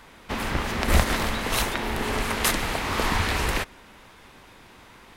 everything should be recorded. coming home
From ESBR-pack. A short walk down the street before coming home.
street, closure, steps, birds, doors, opening, machines, noise, keys